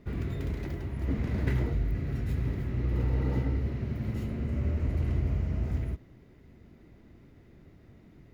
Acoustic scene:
bus